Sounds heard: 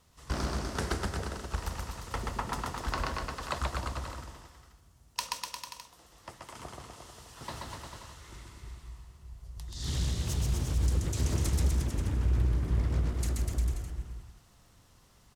footsteps, light switch, wardrobe drawer open close